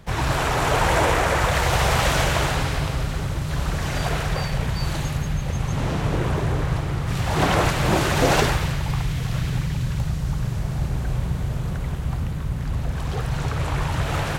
Fishing Pier 01
24_48-Stereo-Recording at a local fishing pier. Unfortunately there were some boats on the water and cars on the road; so you can hear both.
ambiance, ambience, atmosphere, beach, bird, dock, field-recording, fish, nature, ocean, pier, water, waves